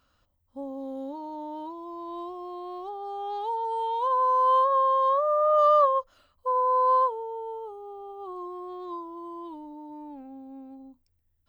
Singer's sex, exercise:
female, scales